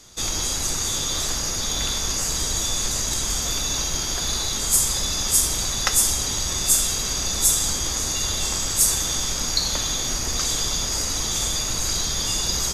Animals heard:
Amazonian Pygmy-Owl